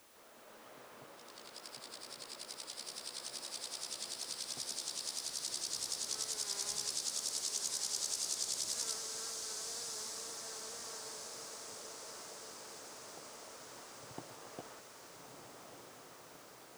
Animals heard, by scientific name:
Chorthippus binotatus